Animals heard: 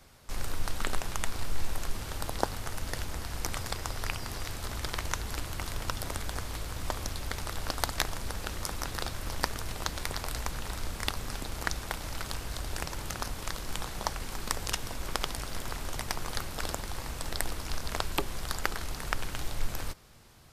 Yellow-rumped Warbler